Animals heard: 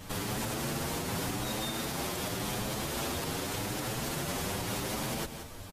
Black-capped Chickadee, Blue Jay